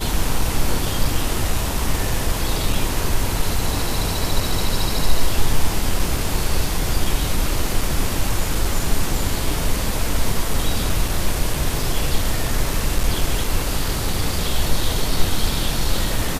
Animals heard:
Blackburnian Warbler, Ovenbird, Pine Warbler, Red-eyed Vireo